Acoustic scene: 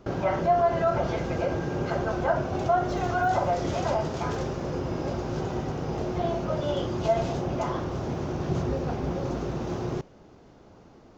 subway